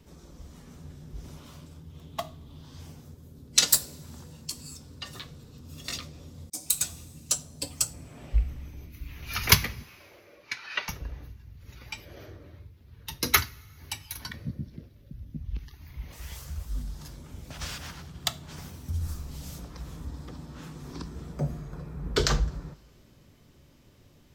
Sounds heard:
light switch, wardrobe drawer open close